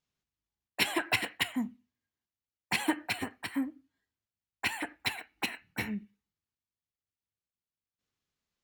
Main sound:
cough